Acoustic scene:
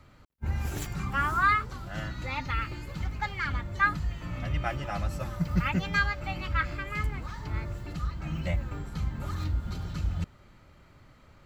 car